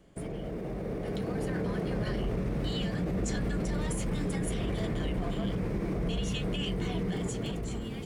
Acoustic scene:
subway